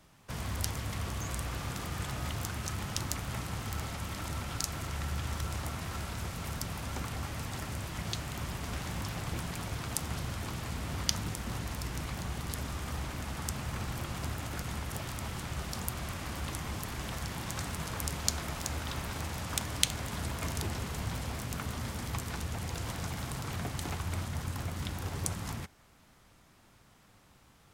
A light rain storm being recorded in the suburbs. Light city sounds can be heard as well as a distant siren.
dripping, nature, outdoor, rain, raining, rainy, shower, water